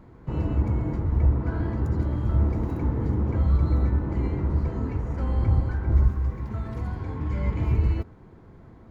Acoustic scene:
car